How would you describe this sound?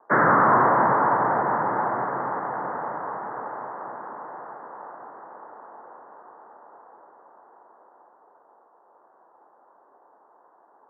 Crackin Noise Hit
riser, sound-effect, sweep